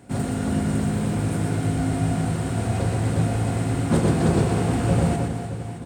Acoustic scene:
subway